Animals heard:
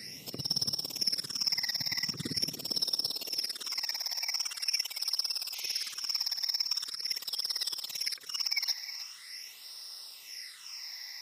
African Bare-eyed Thrush